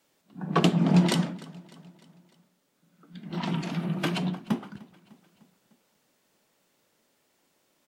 drawer opened and closed (e)
A sound of a drawer being opened and then closed. Recorded with a phone and edited with audacity. I would really appreciate it!
closing, drawer